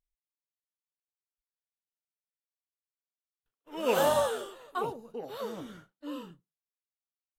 gasps small crowd
A small crowd of 5-6 voices (both male and female) gasping in surprise and alarm. Startled/disgusted/shocked tone. Two separate gasps are included.
alarmed, amazed, breath, crowd, disgusted, female, gasp, gasping, group, horror, inhale, male, scared, shock, shocked, startled, surprise, voice